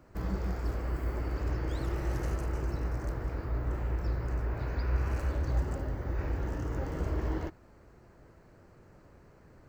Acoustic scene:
street